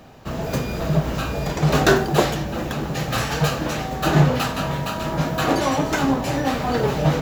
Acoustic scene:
restaurant